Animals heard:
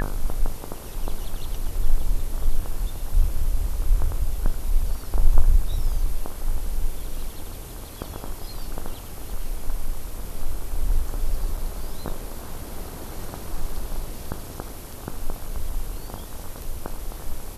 Hawaii Amakihi